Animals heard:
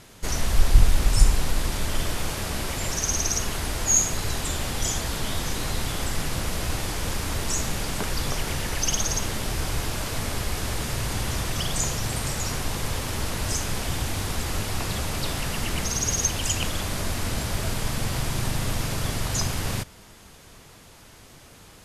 House Wren, Rufous-capped Warbler